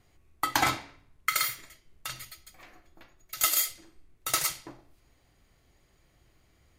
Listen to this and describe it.
Binaural stereo recording of an angry clatter of dishes, silverware, and cups.
dish, cutlery, angry